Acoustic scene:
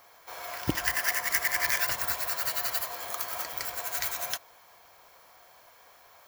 restroom